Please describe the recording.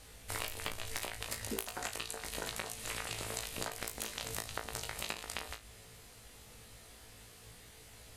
Frying an egg. Recorded using a Rode NT4 into a Sony PCM D50.
cooking, foley, food, frying, sizzling